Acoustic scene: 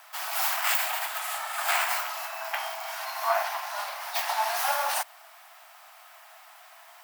elevator